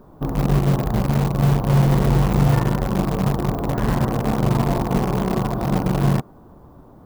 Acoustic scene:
elevator